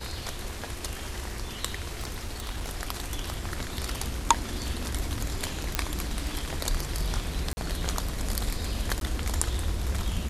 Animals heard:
Eastern Wood-Pewee, Red-eyed Vireo